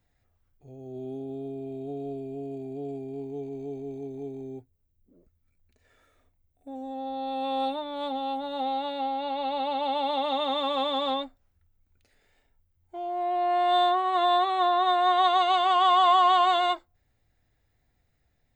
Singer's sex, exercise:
male, long tones